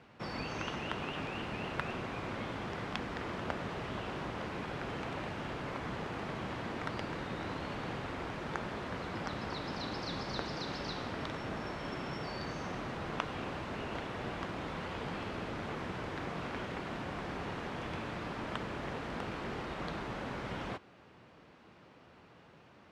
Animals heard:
Black-throated Green Warbler, Eastern Wood pewee, Great Crested Flycatcher, Ovenbird